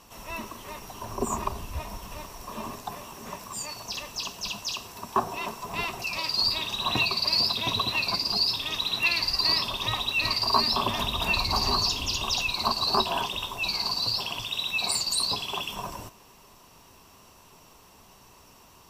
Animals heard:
Cinnamon Bracken-Warbler, Hunter's Cisticola, Silvery-cheeked Hornbill